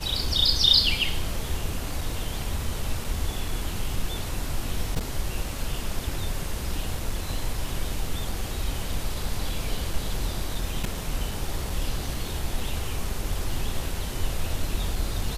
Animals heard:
Blue Jay, Chestnut-sided Warbler, Mourning Warbler, Red-eyed Vireo